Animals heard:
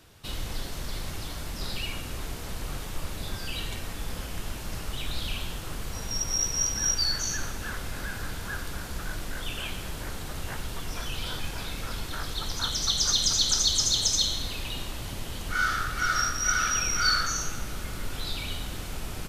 American Crow, Black-throated Green Warbler, Ovenbird, Red-eyed Vireo, Wood Thrush